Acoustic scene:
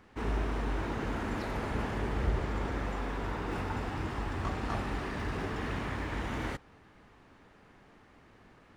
street